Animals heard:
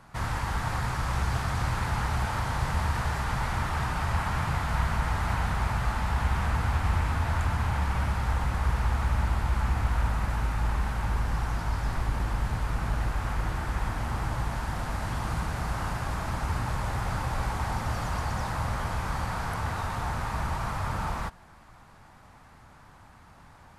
Chestnut-sided Warbler